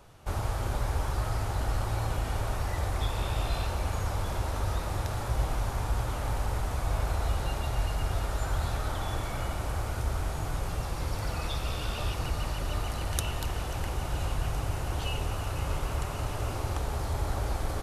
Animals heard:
Common Grackle, Northern Flicker, Red-winged Blackbird